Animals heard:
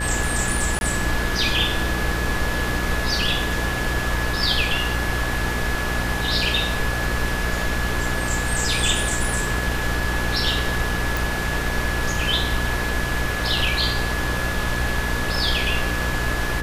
Blackburnian Warbler, Red-eyed Vireo